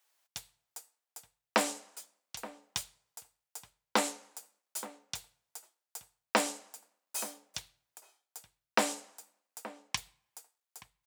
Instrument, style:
drum kit, rock